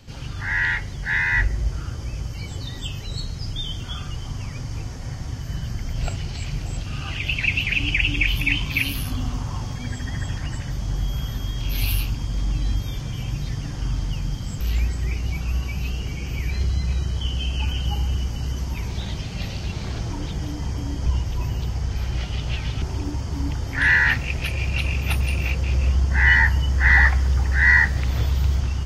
I made this field recording using GoPro Hero 7 Black in July 2020. It was recorded during the day around lunchtime in the jungles outside of Kuala Lumpur at the Selangor border